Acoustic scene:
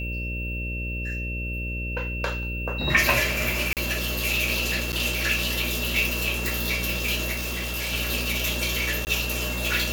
restroom